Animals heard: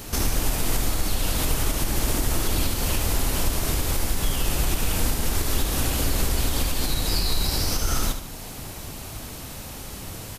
Black-throated Blue Warbler, Red-eyed Vireo